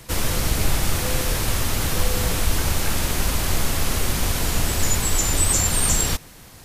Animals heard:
Black-throated Green Warbler, Blackburnian Warbler